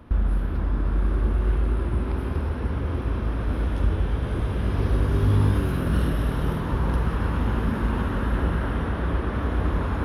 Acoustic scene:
street